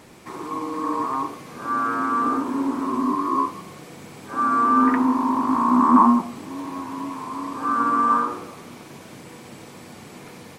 Bullfrog orchestra
a few bullfrogs singing together in a carpark in HK.
night, Rana-catesbeiana